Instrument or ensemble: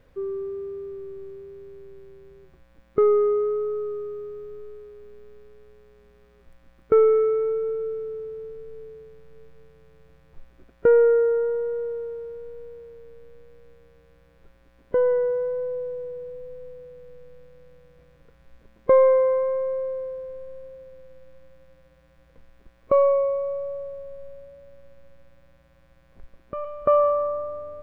electric guitar